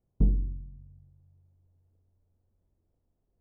Nagra ARES BB+ & 2 Schoeps CMC 5U 2011.
bass drum hit on the hand
drum, bass, hand